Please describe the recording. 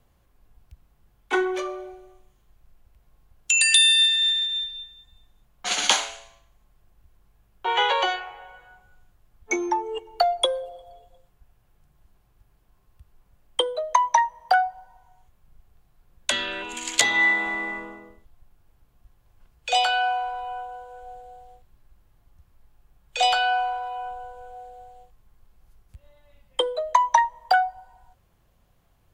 Different text / alert noises on phone.